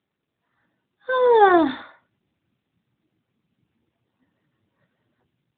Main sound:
sigh